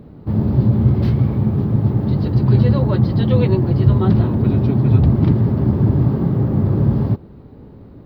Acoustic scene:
car